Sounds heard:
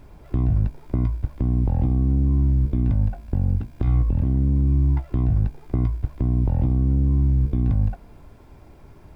bass guitar, guitar, plucked string instrument, musical instrument, music